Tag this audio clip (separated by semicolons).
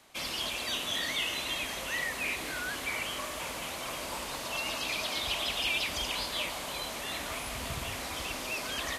BIRDS; FIELDS; VILLAGE